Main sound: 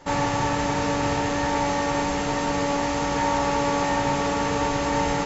fan